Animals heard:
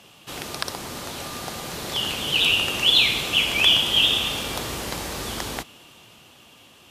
Red-eyed Vireo, Scarlet Tanager